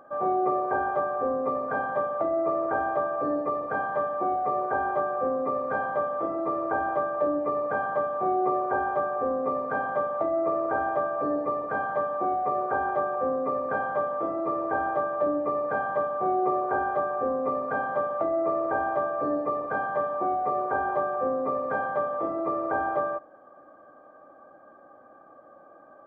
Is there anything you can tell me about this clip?
Piano loops 102 octave long loop 120 bpm
120, 120bpm, bpm, free, loop, music, Piano, pianomusic, reverb, samples, simple, simplesamples